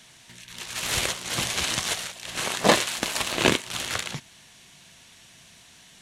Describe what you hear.
plastic ruffling2
noise, ruffle, plastic